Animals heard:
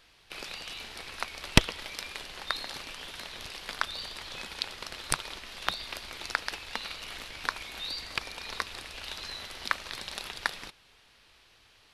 Iiwi, Red-billed Leiothrix